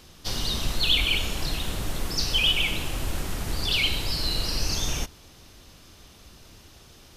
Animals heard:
Black-throated Blue Warbler, Black-throated Green Warbler, Ovenbird, Red-eyed Vireo